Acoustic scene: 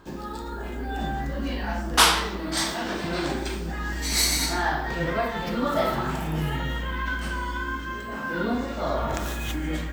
crowded indoor